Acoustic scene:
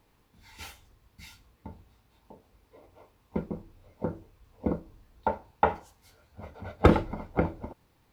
kitchen